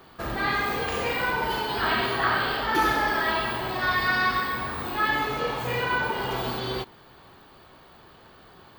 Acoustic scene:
cafe